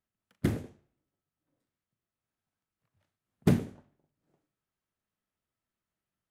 Book cover hit
Recorded with Zoom H4N, built-in microphones at 120°
hit, cover, Book